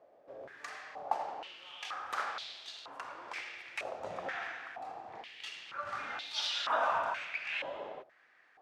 high school gym playing badminton Montreal, Canada
badminton, Canada, gym, high, playing, school